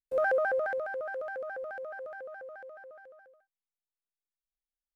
MA SFX 8bit Portal 2
Sound from pack: "Mobile Arcade"
100% FREE!
200 HQ SFX, and loops.
Best used for match3, platformer, runners.